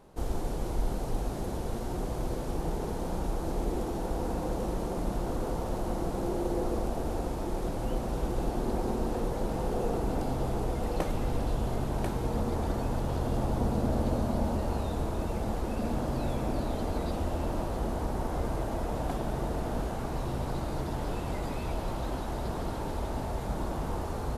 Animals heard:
Red-winged Blackbird, Tufted Titmouse